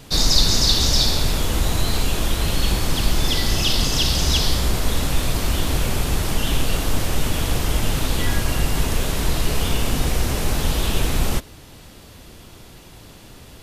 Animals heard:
Black-throated Blue Warbler, Eastern Wood pewee, Ovenbird, Red-eyed Vireo, Wood Thrush